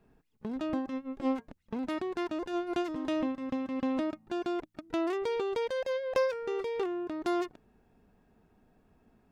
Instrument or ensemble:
acoustic guitar